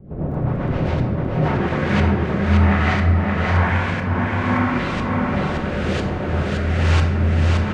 AMBIENTE BOGOTA
Caotic noisy city ambient of Bogotà Colombia.
Free for everyone.
<3
caotic, city, horns, Bogota, Colombia, car, america, jam, street, latin